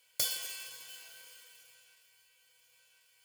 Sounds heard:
hi-hat, cymbal, percussion, musical instrument, music